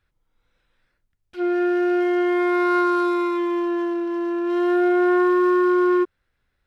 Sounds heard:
wind instrument and woodwind instrument, musical instrument, music